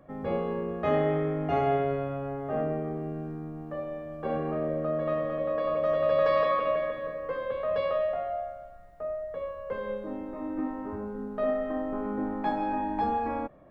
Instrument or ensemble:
solo piano